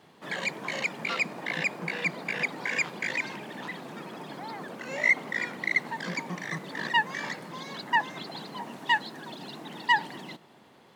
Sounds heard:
chirp and tweet, bird vocalization and bird call and bird song, bird, wild animals, animal